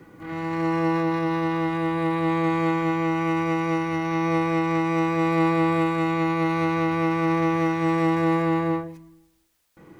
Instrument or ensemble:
cello